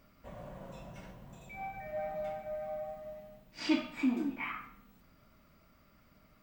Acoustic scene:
elevator